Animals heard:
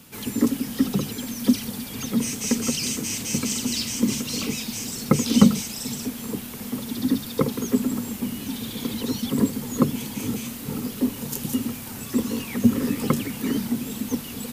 Rattling Cisticola